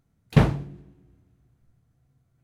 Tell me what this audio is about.
BASS DRUM 2 1-2
bass, drum, kit